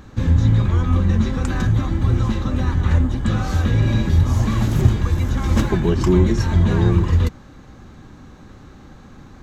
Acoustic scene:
car